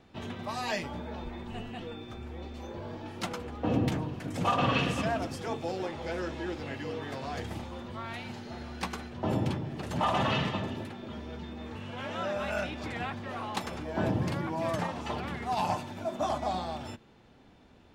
Pinball Hall Of Fame 1
Sounds from the Pinball Hall Of Fame in LAs Vegas.
game, pinball